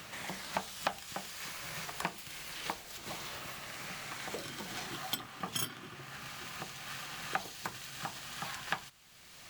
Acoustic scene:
kitchen